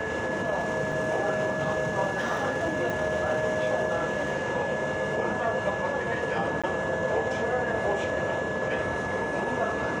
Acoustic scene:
subway